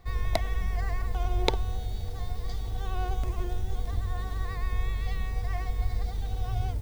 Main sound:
mosquito